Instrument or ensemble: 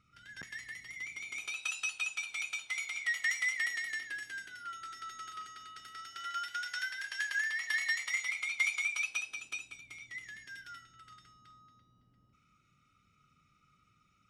flexatone